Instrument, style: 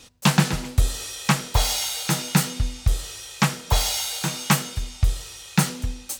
drum kit, rock